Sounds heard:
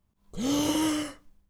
breathing, respiratory sounds